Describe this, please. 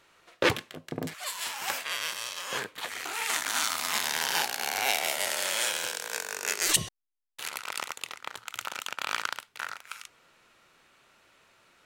Rubber Stretch Rip 1
Ripping-stretching-rubber.Many uses from comedy to horror Live recording on Audio-technica 40 series Studio Mic Many variations. Natural room reverb.
balloon, breaking, creak, door, elastic, horror, latex, pull, rip, ripping, Rubber, sinuose, squeak, stretch, stretching, tear, wood